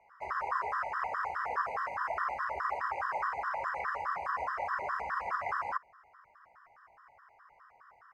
Ambience-Wildlife Duncan Southern Ontario
A field recording of a field near Duncan Ontario.
Actually Mono
sennheiser 412
SD 552
Ambience, birds, bugs, Duncan, Field-Recording, insects, nature, Ontario, wildlife